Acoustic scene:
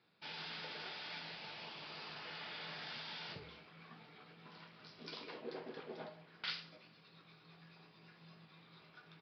restroom